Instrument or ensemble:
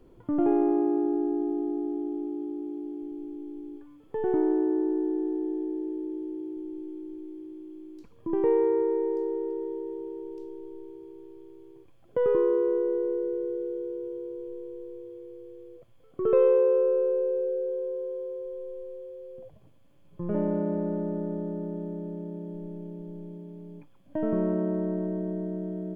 electric guitar